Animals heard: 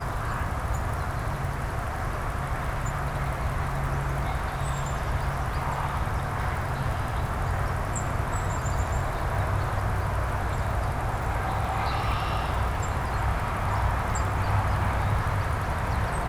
Red-winged Blackbird, Tufted Titmouse